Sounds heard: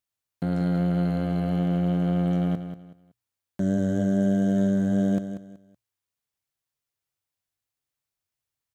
human voice